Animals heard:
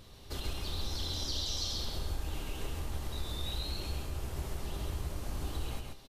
Eastern Wood pewee, Ovenbird, Red-eyed Vireo